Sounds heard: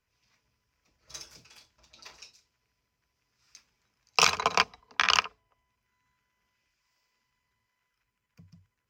keyboard typing